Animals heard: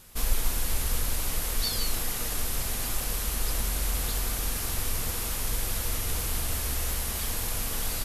Hawaii Amakihi, House Finch